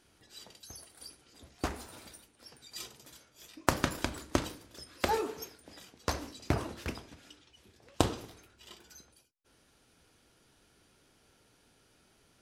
Punches on bag